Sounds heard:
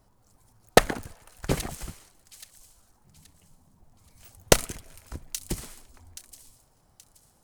wood